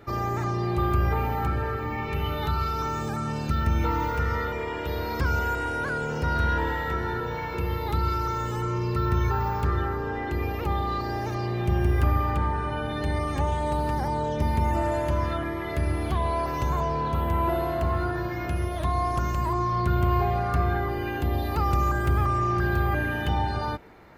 Loopable. Composed, mixed and mastered overnight. Good for adventure games etc.
For "derivatives" (in which we've used other people's sounds) find the links to check the original author's license.